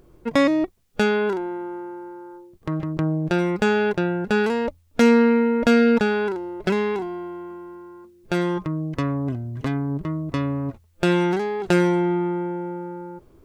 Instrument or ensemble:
acoustic guitar